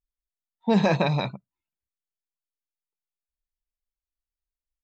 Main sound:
laughter